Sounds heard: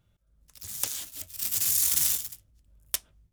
packing tape and duct tape, domestic sounds and home sounds